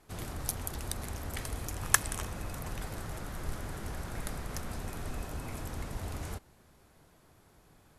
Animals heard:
Tufted Titmouse